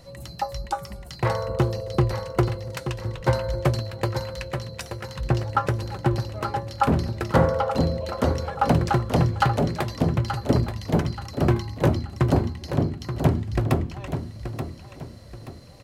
Trash drumming at Sark Roots Festival 2016 (pt7)
Trash drumming at Sark Roots Permaculture Festival 2016.
Recording of a set of interesting recycled objects mounted on scaffolding in the middle of the festival site. Recorded whilst festival was in full swing around the wildly improvising (mostly) amateur drummers on Saturday night
Recorded with a Tascam DR-40 portable recorder. Processing: EQ, C6 multi-band compression and L3 multi-band limiting.
Sark, Trash, Roots, Group, Festival, Drumming